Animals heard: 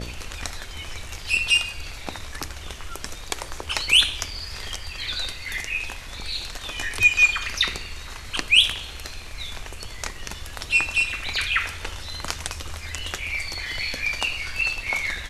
Hawaii Akepa, Iiwi, Omao, Red-billed Leiothrix